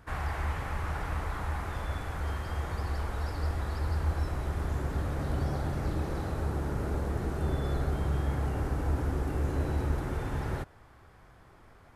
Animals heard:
Black-capped Chickadee, Common Yellowthroat